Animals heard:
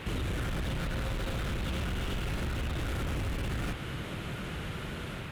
American Crow, Red-eyed Vireo, Veery